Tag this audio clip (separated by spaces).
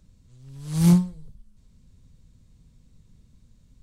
motorcycle mouth passing